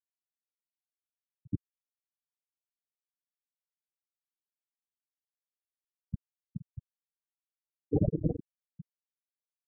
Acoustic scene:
street